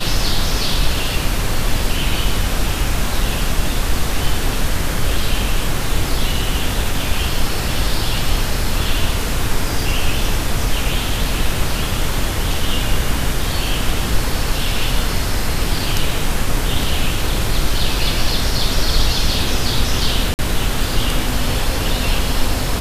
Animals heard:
Ovenbird, Pine Warbler, Red-eyed Vireo